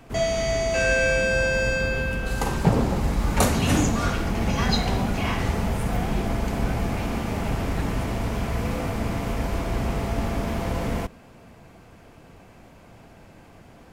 singapore-mrt3
Sounds taken from inside the Singapore MRT station
Ambient sound, train arriving, doors opening and closing, train departing.
Including the following announcements:
Going to china town or little india, catch the free SMRT link bus service.
Available on weekends and public holidays, 11am to 10pm
Please mind the platform gap
Passengers alighting
Attention please: Please do not leave your belongings unattended. If you see any suspicious looking persons or article, please inform our staff (in 4 languages: English, Mandarin, Malay and Tamil)
english, mrt, doors-closing, chime, indian, ding-dong, announcement, tamil, attention-please, bell, singapore, chinese, train, mandarin, mind-the-gap, malay